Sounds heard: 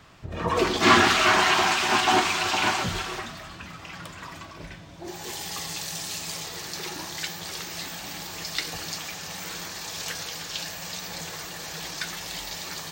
running water, toilet flushing